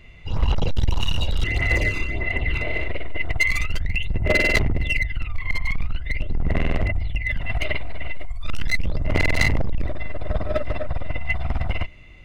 Impossible to decipher.
alien, broadcasting, intergalactic, interstellar, message, SPACE